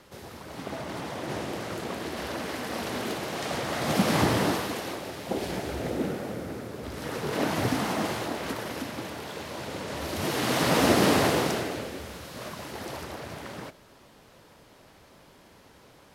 Calm Waves
Calm ocean waves lapping. Recorded in Olhão, Portugal, 2017, using a Zoom H1. Minimal processing only for reducing wind bass rumble and increasing gain.